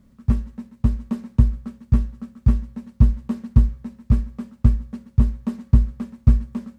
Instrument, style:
drum kit, rock